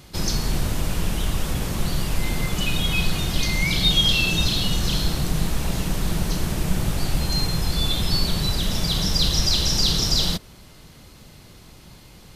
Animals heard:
Hermit Thrush, Ovenbird, Red-eyed Vireo